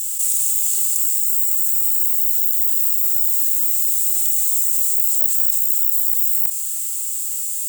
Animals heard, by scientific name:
Platycleis albopunctata